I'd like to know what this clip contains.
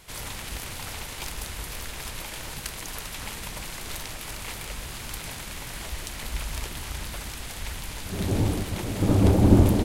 rain and thunder
Raw stereo recording of rain and some thunder.